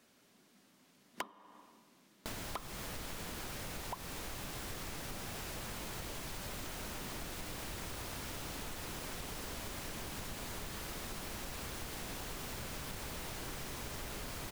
Popping noises of varying volume.